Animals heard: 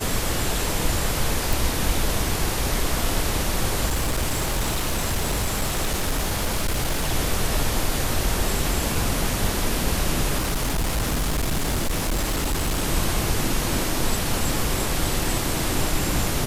Golden-crowned Kinglet